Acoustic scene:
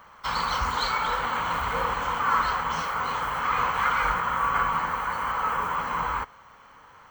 park